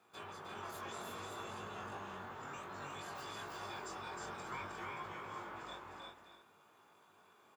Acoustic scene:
car